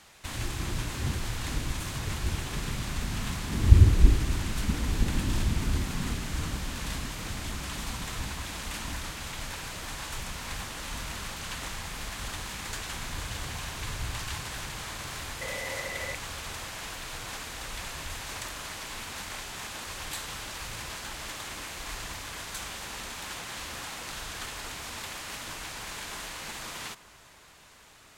Raining and Thunder in stereo 2
Rain on tin roof with thunder.
Recorded using Zoom H5 and XYH-6 Mic
stereo, roof, tin, Raining, Thunder